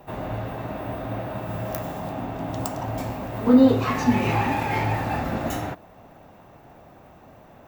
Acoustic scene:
elevator